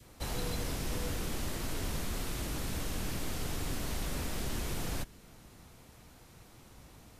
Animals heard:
Yellow-rumped Warbler